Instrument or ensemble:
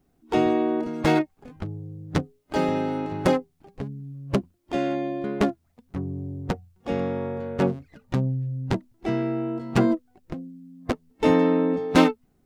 acoustic guitar